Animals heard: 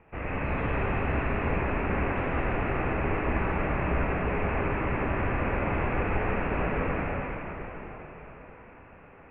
Rufous-collared Sparrow